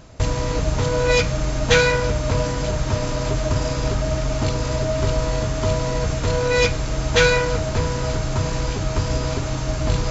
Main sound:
slide rail